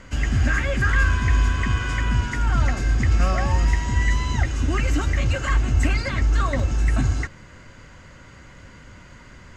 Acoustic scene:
car